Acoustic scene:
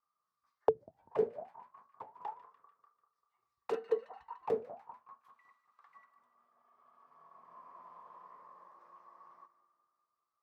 kitchen